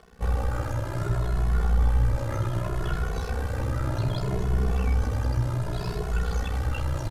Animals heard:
American Crow, Gray Catbird